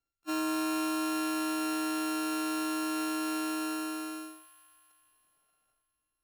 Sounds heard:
wind instrument and woodwind instrument, musical instrument, music